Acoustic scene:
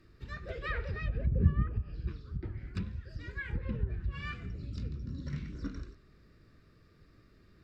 park